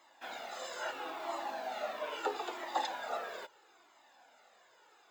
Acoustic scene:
cafe